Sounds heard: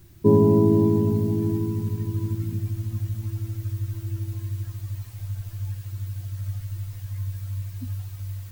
guitar, plucked string instrument, musical instrument, music